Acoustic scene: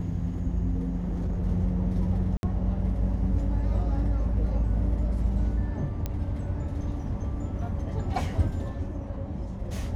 bus